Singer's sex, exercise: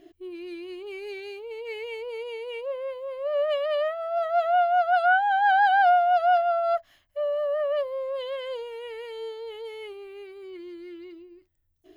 female, scales